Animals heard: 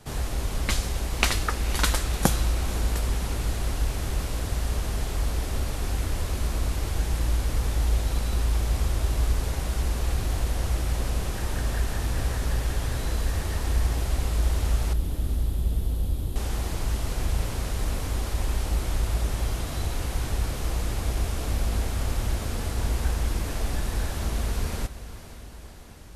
Pileated Woodpecker